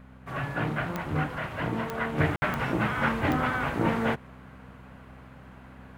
Muckleford Station Steam Train
A frosty winters morning. A steam train departs Muckleford station the. brass band begins